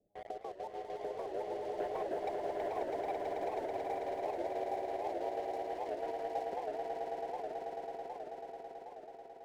Käkikello kukkuu, lyö / Cuckoo clock strikes 12, both chiming and cuckooing
Käkikello lyö 12. Sekä kukkumiset että kellonlyönnit samanaikaisesti.
Paikka/Place: Suomi / Finland / Nummela
Aika/Date: 1980
Yle, Clock, Finnish-Broadcasting-Company, Mekaaninen, Finland, Chime, Yleisradio, Kello, Soundfx, Cuckoo, Kukkuminen, Strike, Kukkua, Cuckoo-clock, Tehosteet, Cuckooing, Field-recording, Suomi